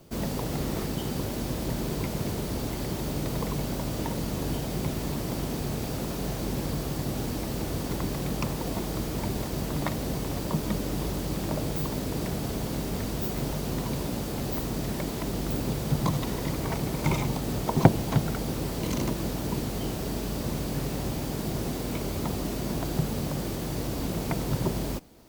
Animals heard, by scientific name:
Isophya lemnotica